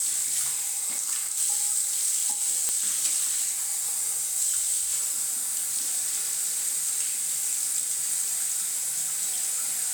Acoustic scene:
restroom